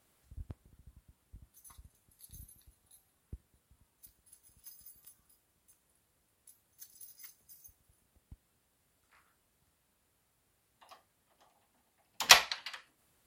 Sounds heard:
door open close, footsteps, keychain